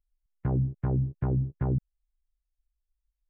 big bass sound I use quite often for my hard trance tracks
bass, dance, delay